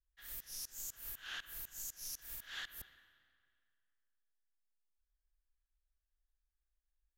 robot sound, breath_bot